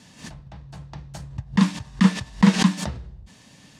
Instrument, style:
drum kit, rock